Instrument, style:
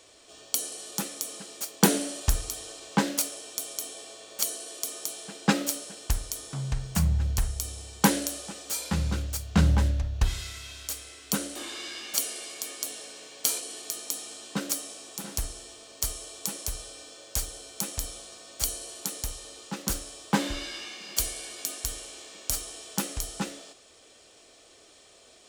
drum kit, jazz